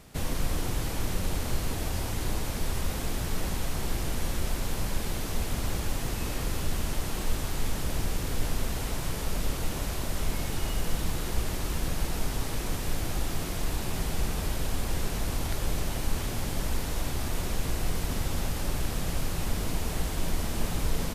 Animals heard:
Hermit Thrush